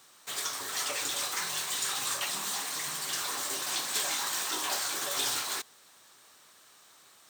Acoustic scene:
restroom